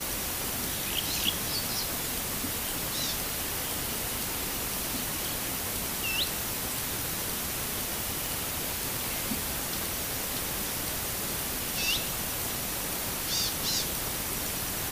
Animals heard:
Eastern Violet-backed Sunbird, Red-backed Scrub-Robin